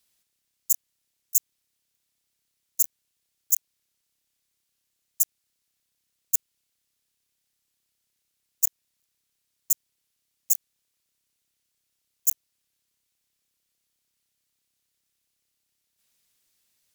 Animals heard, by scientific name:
Eupholidoptera schmidti